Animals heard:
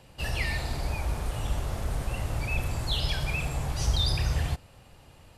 Common Yellowthroat, Gray Catbird